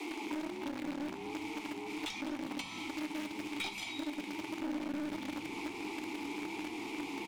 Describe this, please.
Union Sword Pull Away 2
Crappy Replica of a Civil War Union cavalry sword. All of these are rough around the edges, but the meat of the sound is clear, and should be easy enough to work with.
Pull-Away, Weapon, Lock, Civil-War, Sword, Action